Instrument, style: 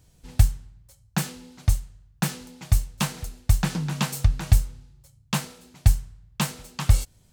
drum kit, funk